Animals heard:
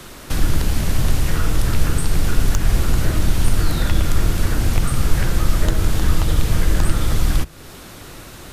American Crow, Red-winged Blackbird